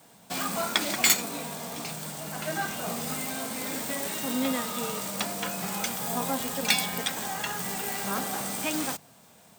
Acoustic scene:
restaurant